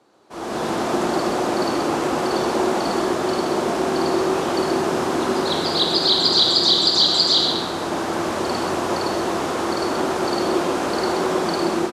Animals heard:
Ovenbird